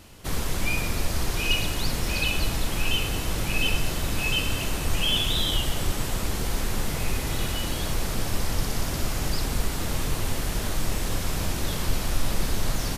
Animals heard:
Blue Jay, Canada Warbler, Nashville Warbler, Northern Parula, Olive-sided Flycatcher, Swainson's Thrush